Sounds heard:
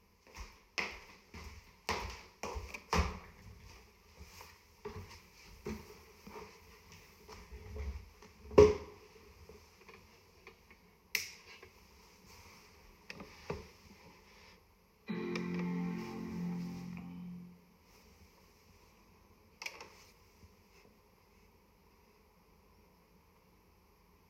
footsteps, light switch